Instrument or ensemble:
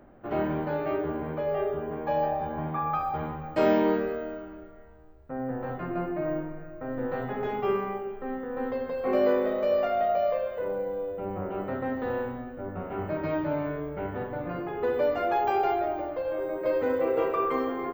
solo piano